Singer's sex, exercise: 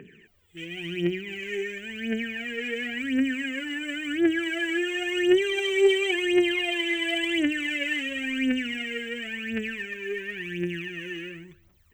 male, scales